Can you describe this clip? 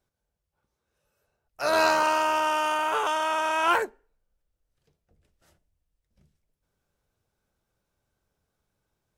Male screaming close to the mic
Own personal scream I did for my movie Rain Machine
It's magical to add secretly your own voice to an actor
scream, pain, fall, falling, screak, yell, squeal, fear, torment, agony